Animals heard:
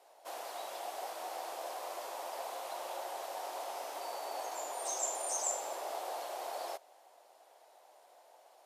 Black-throated Green Warbler, Blackburnian Warbler, Ovenbird, Red-eyed Vireo